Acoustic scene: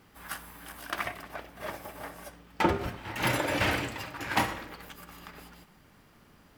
kitchen